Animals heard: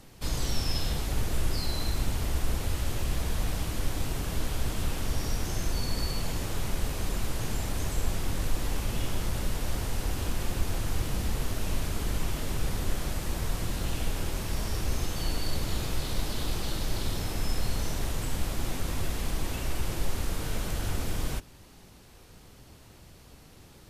Black-throated Green Warbler, Blackburnian Warbler, Ovenbird, Red-winged Blackbird